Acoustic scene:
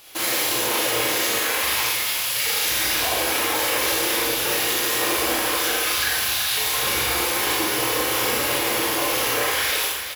restroom